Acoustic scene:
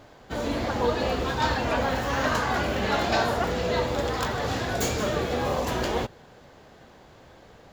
crowded indoor